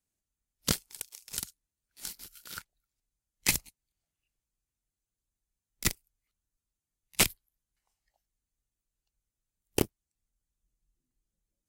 Recorded celery snapping in Audio Booth, with Zoom H2 portable recorder, for use as Foley broken bones sound. Edited with Audacity.
Recorded in isolation Audio Booth